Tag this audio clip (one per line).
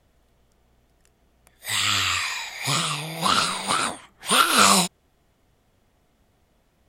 creepy
eerie
freaky
horror
monster
scary
sinister
sounds
spooky
suspense
terror
undead
zombie
zombie-sounds